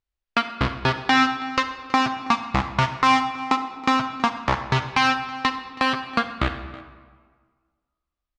Groove 5-Audio
Made in Ableton with various synths and effects. groove synth fat layer beat phat 124bpm
5, clean, club, dance, groove, hard, loop, loud, pearcing